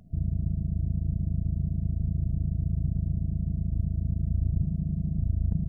system 100 drones 10
A series of drone sounds created using a Roland System 100 modular synth. Lots of deep roaring bass.
bass, synthesizer, drone, bass-drone, modular-synth, oscillator, analog-synthesis, vintage-synth, low, ambience, Roland-System-100